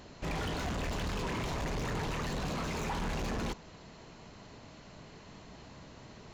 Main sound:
pump